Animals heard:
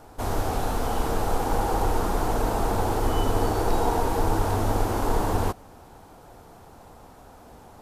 Hermit Thrush